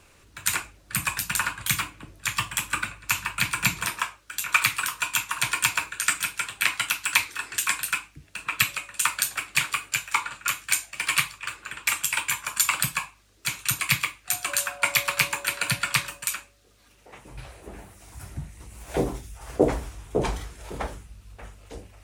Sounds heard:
bell ringing, footsteps, keyboard typing